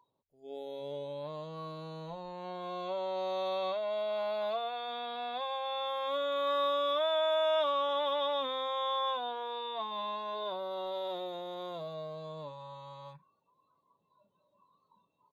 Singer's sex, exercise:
male, scales